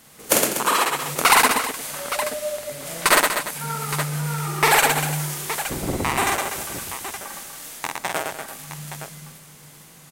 This sound has been produced with different objects like tubes, bottles and plastics to imitate the sound of the wind that we have in our region: the Tramuntana wind. We are inspired by the picture "Noia a la Finestra" by Salvador Dalí, so we produce also the sound of the sea, the crunch of the boats and the windows, etc. This is the recording from one specific corner of the class. There are some more, so we can have as a result of this pack, a multi-focal recording of this imaginary soundscape. We recorded it in the context of a workshop in the Institut of Vilafant, with the group of 3rEso C.
3rESO-C, Institut-Vilafant, crunch, sea, seagulls, tramuntana, wind, workshop